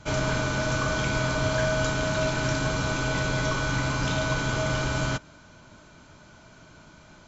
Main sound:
pump